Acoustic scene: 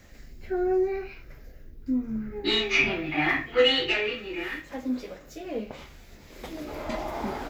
elevator